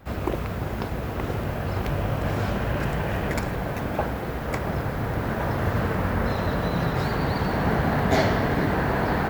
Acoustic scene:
residential area